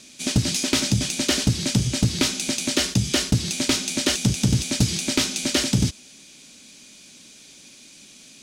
Jungle Break
Breakbeat 162bpm. programed using Reason 3.0 and Cut using Recycle 2.1.